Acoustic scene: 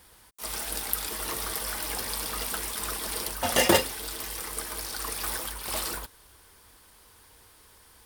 kitchen